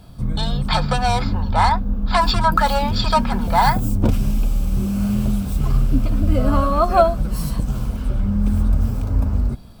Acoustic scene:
car